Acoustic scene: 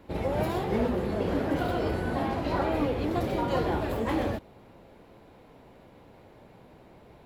crowded indoor